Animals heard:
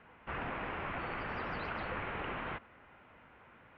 Black-throated Green Warbler, Yellow Warbler